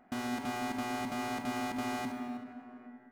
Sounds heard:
alarm